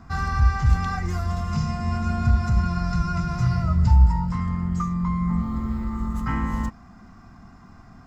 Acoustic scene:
car